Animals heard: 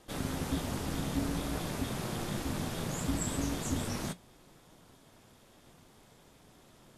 Chestnut-capped Brushfinch